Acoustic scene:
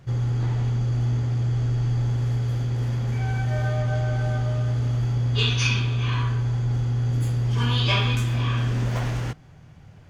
elevator